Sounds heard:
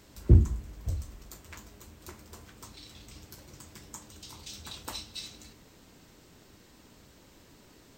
footsteps, keyboard typing, keychain